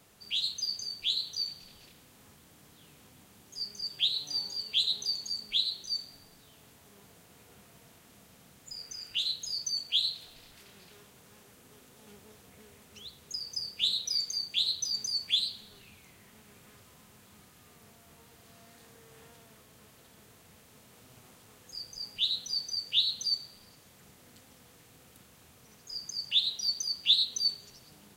Take of ambiance in Mediterranean scrub, with insects buzzing, different birds singing, and noise of wind on vegetation. Recorded near Arroyo de Rivetehilos (Donana National Park, S Spain) using Audiotechnica BP4025 > Shure FP24 preamp > Tascam DR-60D MkII recorder
forest, insects, nature, donana, field-recording, south-spain, spring, ambiance, birds